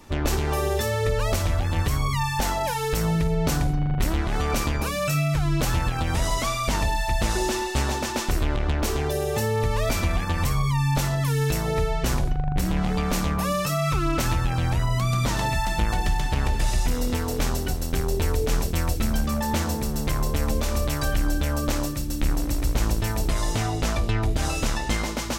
Original music at 112 BPM Key of D. Composed while thinking only pure thoughts.
BPM, Drums, Synth, loop, Electro, 112, Music, Bass